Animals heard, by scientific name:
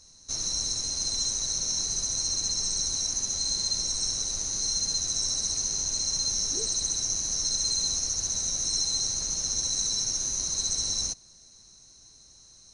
Leptodactylus latrans